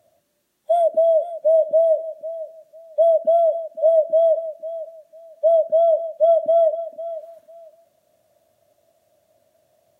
llamada vanessa v1
cell, message, call, ring, cellphone, phone, UEM, alert, mobile